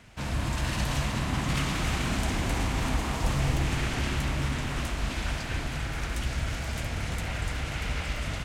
rain - medium rain from 5th floor balcony, drops from tin roof, narrow street below, cars passing
field, Moscow, rain, recording